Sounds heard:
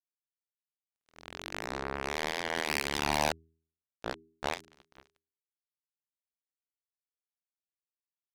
motorcycle, motor vehicle (road), vehicle